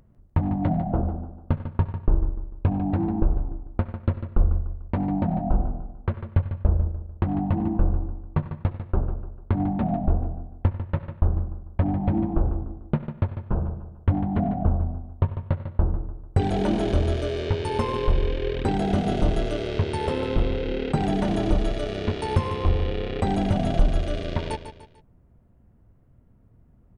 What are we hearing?
You can use this loop for any of your needs. Enjoy. Created in JummBox/BeepBox.